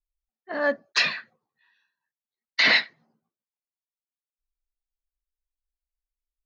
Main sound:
sneeze